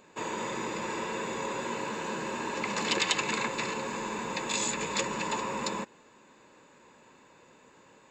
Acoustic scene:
car